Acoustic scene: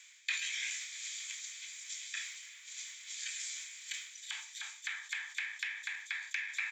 kitchen